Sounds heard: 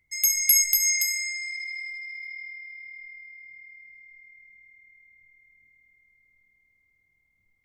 bell